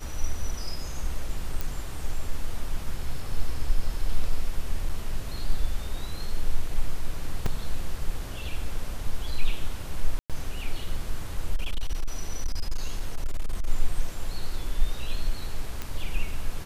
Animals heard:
Black-throated Green Warbler, Blackburnian Warbler, Eastern Wood pewee, Pine Warbler, Red-eyed Vireo